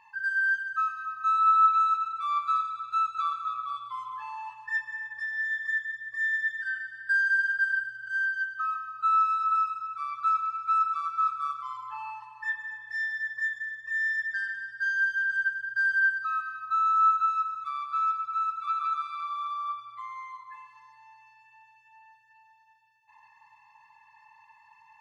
Fairy creepy sound
I made this by playing a piccolino recorder and then adding reverb to it. There was a loop ready-made in garage-band that I used as a model but then changed it because I didn't want it to loop. I added flourishes so that it ends. This is the intro for an audio book I am recording but since I created the sound, I can share it. I would be happy if anyone else wanted to use it.
creepy, curious, eerie, Fairy, haunted, spooky, weird, wondering